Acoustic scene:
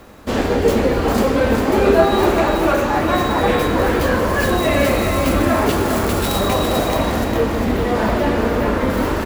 subway station